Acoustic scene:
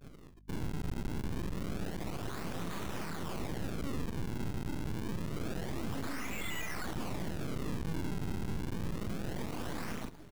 park